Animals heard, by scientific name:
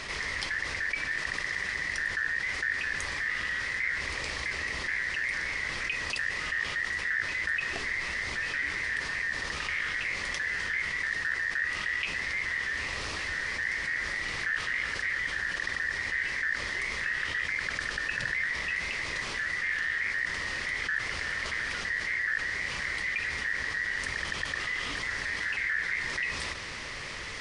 Boana bischoffi, Leptodactylus latrans, Scinax perereca, Sphaenorhynchus surdus